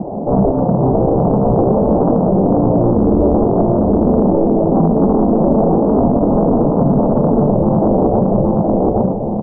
Another song made in musagi. It loops from a certain point, and I made it repeat twice and fade out. You can insert more repetition with a sound editor.
musagi, music, nes, retro, song, surpni, synth